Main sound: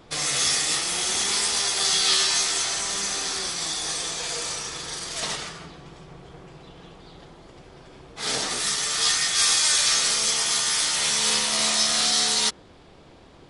hammer